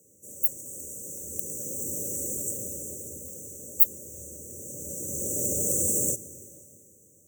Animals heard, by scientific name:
Steropleurus andalusius